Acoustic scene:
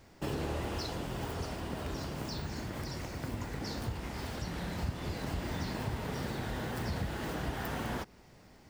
residential area